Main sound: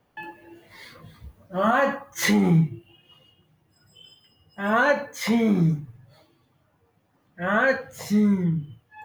sneeze